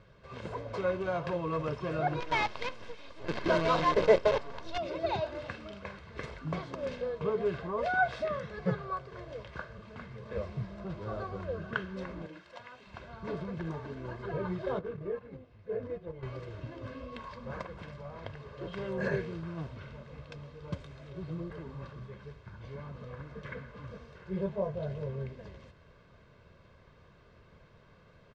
201007 Tichindeal VillageStore Evening st
An early autumn evening in front of the general store in the Transsylvanian village of Țichindeal/Romania. Some 20 villagers of all ages are sitting in front of the store, the grown ups chatting and drinking beer, the kids running around playing.
Recorded with a Rode NT-SF1 and matrixed to stereo.